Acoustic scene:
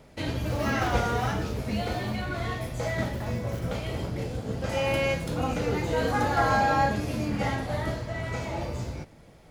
crowded indoor